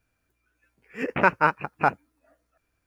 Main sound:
laughter